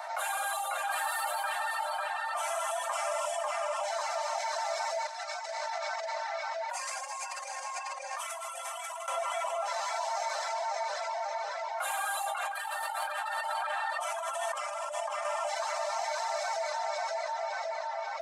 pad i made with layered samples